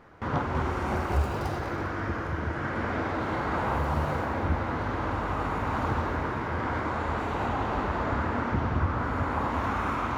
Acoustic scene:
street